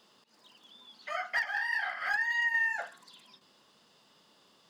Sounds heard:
chicken and rooster, fowl, livestock and farm animals and working animals, animal